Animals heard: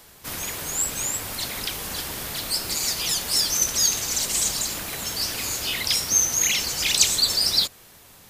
African Gray Flycatcher, Red-cheeked Cordonbleu, Red-faced Crombec